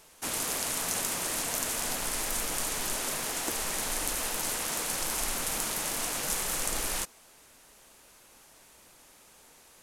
Dorf, Regen, Auto, Stark
A record on a rainy day